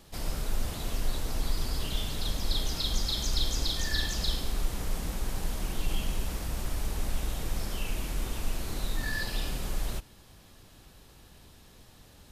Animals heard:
Black-throated Blue Warbler, Blue Jay, Ovenbird, Red-eyed Vireo